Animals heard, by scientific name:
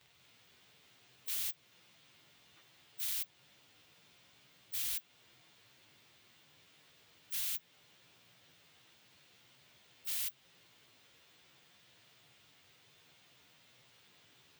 Pseudosubria bispinosa